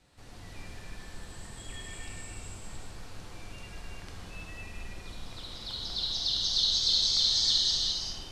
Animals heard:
Black-and-white Warbler, Ovenbird, Wood Thrush